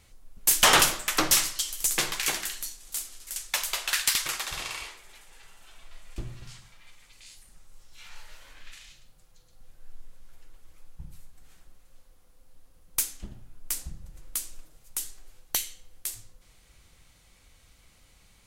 Marbles Bounce
Bouncing of marbles on tile floor
Bounce, Bouncing-marbles, Marbles